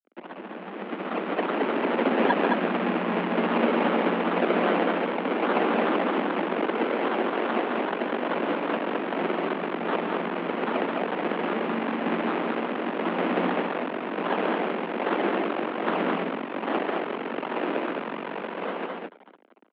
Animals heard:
Hawaii Amakihi